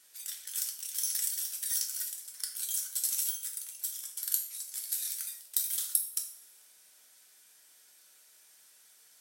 Metal Jingling Slightly Noisey 2
jingling, metal, metallic, textural